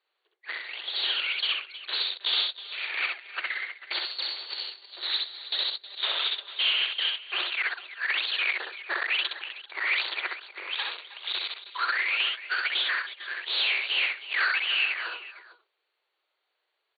An assortment of rat creature vocalizations made using mouth movements. Could be used for any sort of insect- or rat-like creature.
Recorded with a Neumann KM-184 into a Sound Devices MixPre-3 II.
I make sound and music for games.